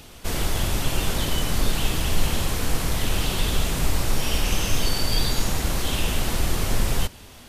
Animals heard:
Black-throated Green Warbler, Red-eyed Vireo